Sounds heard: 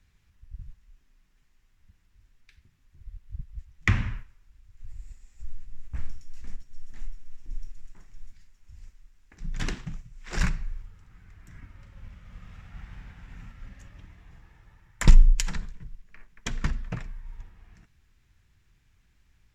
footsteps, wardrobe drawer open close, window open close